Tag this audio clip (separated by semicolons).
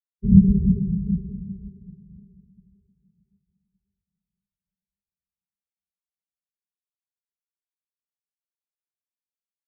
bassdrum; club; crisp; kick; reverb